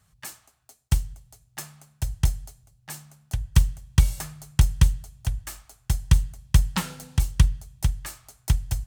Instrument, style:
drum kit, rock